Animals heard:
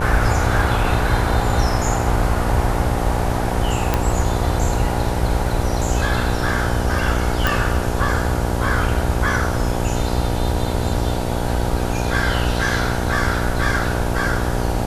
American Crow, Black-capped Chickadee, Gray Catbird, Northern Cardinal, Veery